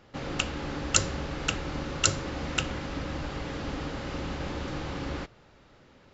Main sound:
valve